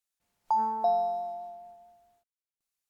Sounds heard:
telephone, alarm